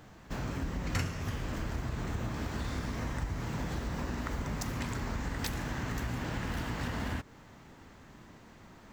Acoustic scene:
residential area